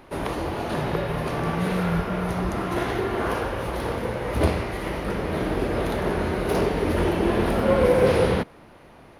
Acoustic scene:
subway station